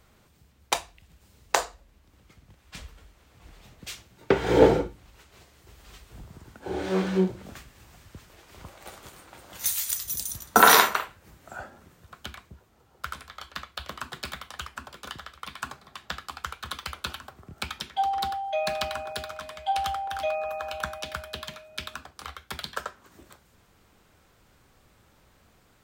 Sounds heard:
bell ringing, footsteps, keyboard typing, keychain, light switch